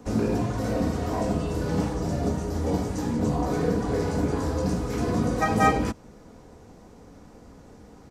120909-1049-FG-TdS-Kleinmesse
Recordings of a fairground in a small town in Germany, starting the day's business.
Wide angle shot of the fairground, somewhat later. All the rides are working, some early customers are milling around, you can hear German "Schlager"-music playing and a spooky voice beckoning people to the haunted house ride.
Recorded with a Zoom H2, mics set at 90° dispersion.